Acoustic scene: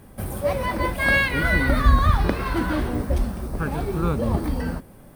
park